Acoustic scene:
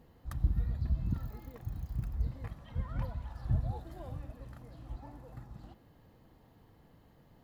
park